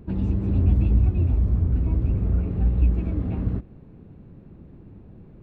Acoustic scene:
car